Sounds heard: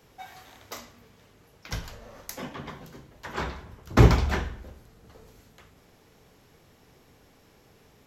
door open close